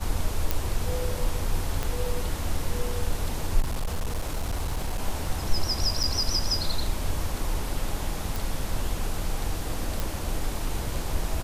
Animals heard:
Mourning Dove, Yellow-rumped Warbler